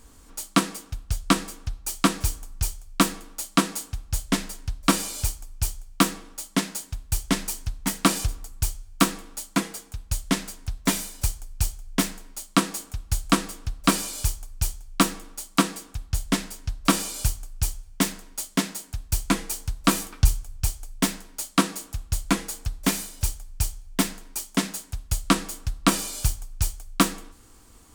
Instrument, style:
drum kit, funk